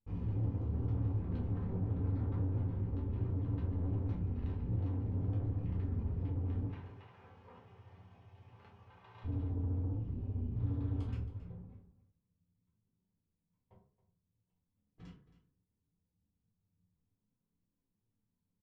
Car idle and turn off vintage MG convertable
Vintage 1970's MG convertible
off, car, engine, idle, turn